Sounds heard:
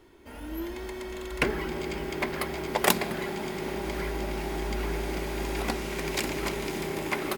printer, mechanisms